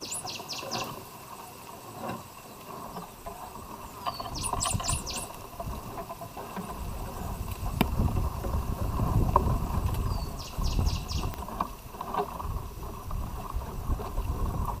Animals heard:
Cinnamon Bracken-Warbler